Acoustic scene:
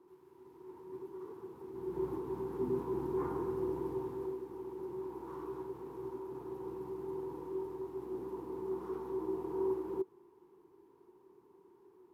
elevator